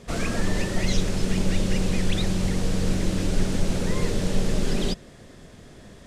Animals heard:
Chinese Hwamei, Hawaii Amakihi